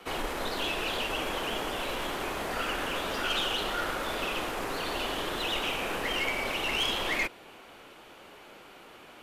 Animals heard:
American Crow, Eastern Wood pewee, Red-eyed Vireo, Rose-breasted Grosbeak